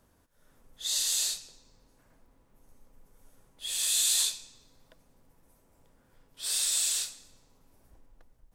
sound made by a person to request silence in the library.
UPF-CS13, campus-upf, silent